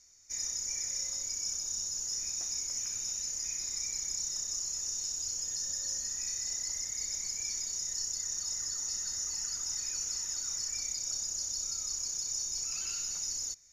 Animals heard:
Goeldi's Antbird, Gray-fronted Dove, Hauxwell's Thrush, Plumbeous Antbird, Red-bellied Macaw, Screaming Piha, Spot-winged Antshrike, Thrush-like Wren, unidentified bird